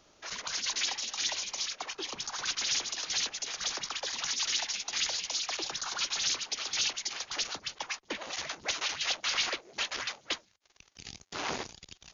big bug bent